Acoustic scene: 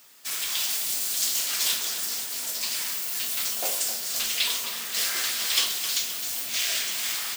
restroom